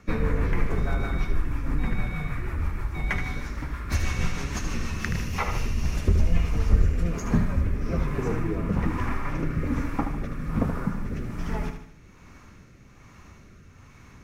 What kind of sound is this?
Recorded on bus 70 at Király street, Budapest.